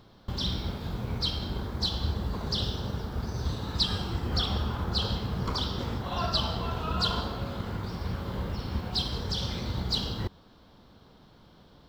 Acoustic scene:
residential area